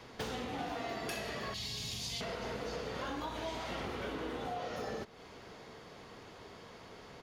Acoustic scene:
restaurant